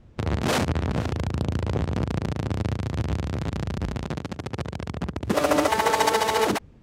This melody never had a chance. Made in Ableton 9 by Healey.